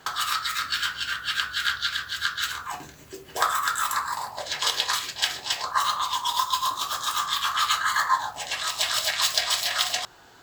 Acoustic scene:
restroom